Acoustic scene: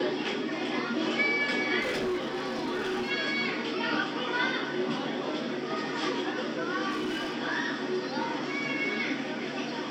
park